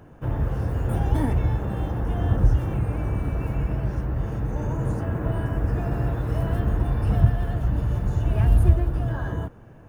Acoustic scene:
car